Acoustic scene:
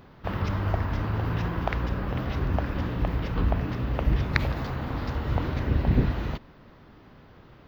street